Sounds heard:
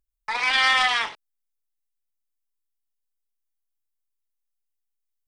meow, cat, domestic animals and pets, animal